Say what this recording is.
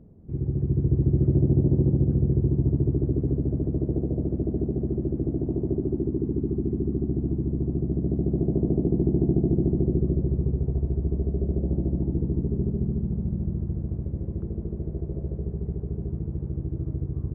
Chinook High
A stereo field recording of a Royal Air Force Boeing CH-47 Chinook flying at about 3,000 feet and about 1 kilometre away. Zoom H2 rear on-board mics.
air-force, chinook, field-recording, helicopter, high, military, royal-air-force, stereo, xy